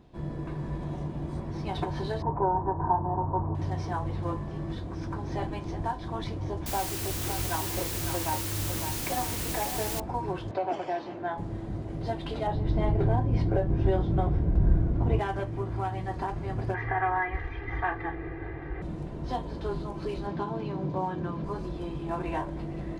Plane (Tap Portugal) Landing in Lisbon. With flight attendant speaking at the end.
lisbon, talking, flaps, announce, flight, landing, plane, attendant